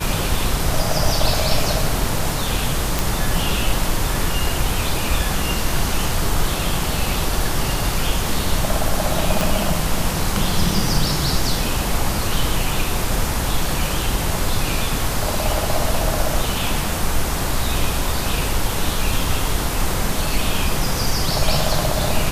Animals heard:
Chestnut-sided Warbler, Red-eyed Vireo, Unknown Woodpecker